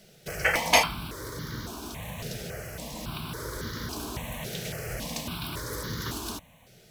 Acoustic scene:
kitchen